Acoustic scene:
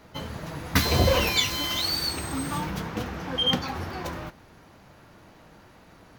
bus